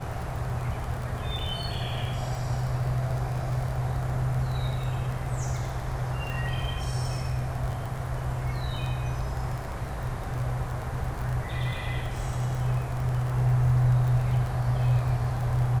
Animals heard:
Red-winged Blackbird, Wood Thrush